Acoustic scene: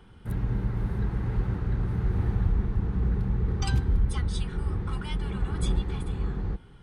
car